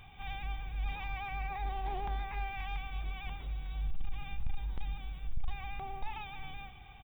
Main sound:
mosquito